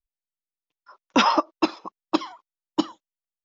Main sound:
cough